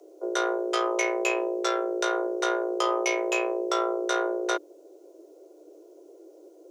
Some recordings using my modular synth (with Mungo W0 in the core)
Analog, Synth